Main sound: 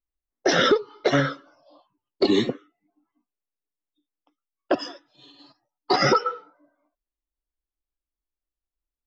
cough